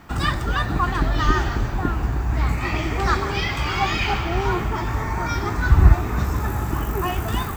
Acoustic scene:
park